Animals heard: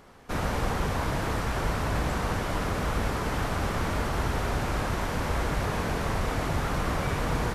Yellow-backed Oriole